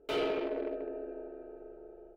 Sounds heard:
crash cymbal, cymbal, percussion, musical instrument, music